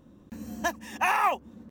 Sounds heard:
laughter, human voice